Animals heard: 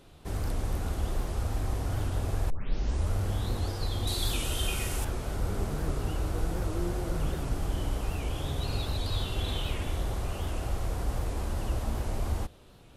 Veery